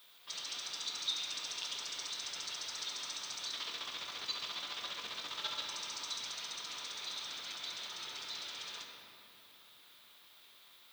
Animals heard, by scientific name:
Tettigettalna argentata